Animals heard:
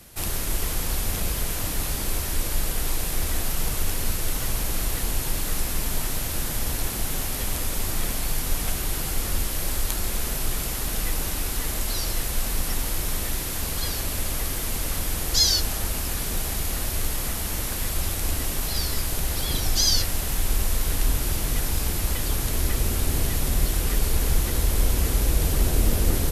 Hawaii Amakihi